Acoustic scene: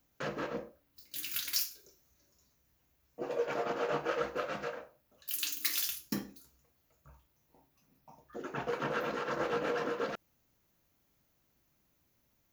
restroom